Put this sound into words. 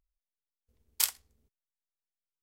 Contarex camera shutter sound